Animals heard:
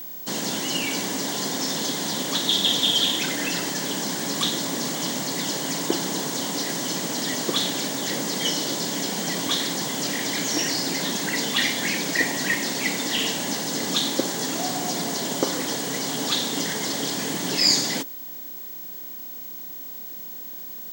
Gray-throated Barbet, Yellow-whiskered Greenbul